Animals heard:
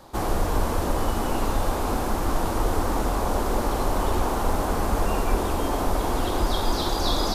Blue-headed Vireo, Hermit Thrush, Ovenbird, Swainson's Thrush